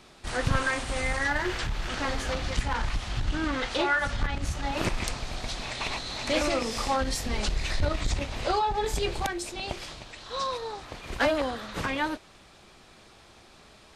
Noisy snake sounds recorded at Busch Wildlife Sanctuary with Olympus DS-40.